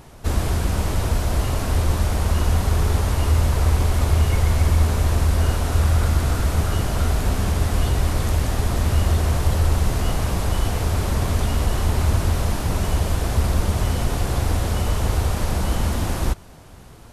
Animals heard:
American Crow, White-breasted Nuthatch